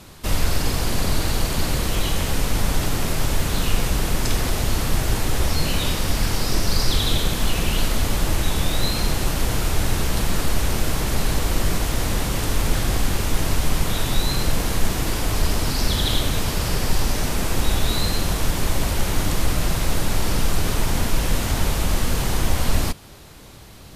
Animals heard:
Eastern Wood pewee, Mourning Warbler, Red-eyed Vireo